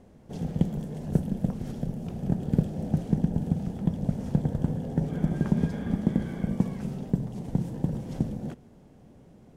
sonido de una maleta de ruedas en movimiento. sound of a suitcase with wheels in movment